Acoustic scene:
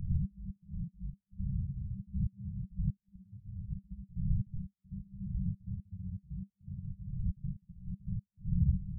crowded indoor